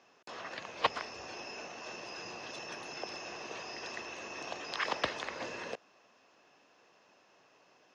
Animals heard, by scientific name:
Hapithus saltator